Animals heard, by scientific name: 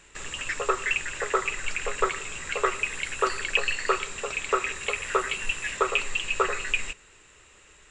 Boana bischoffi, Boana faber, Boana leptolineata, Sphaenorhynchus surdus